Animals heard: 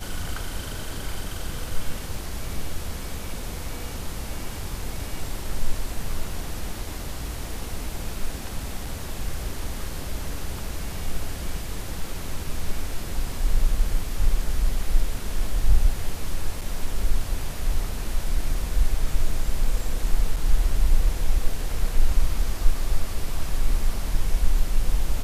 Red Squirrel, Red-breasted Nuthatch